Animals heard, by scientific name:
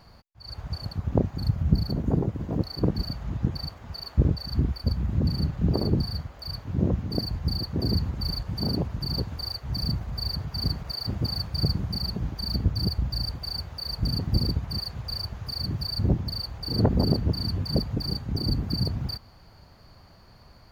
Gryllus campestris